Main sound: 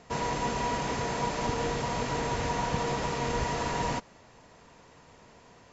fan